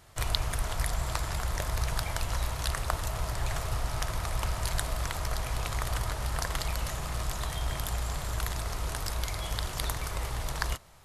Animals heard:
Gray Catbird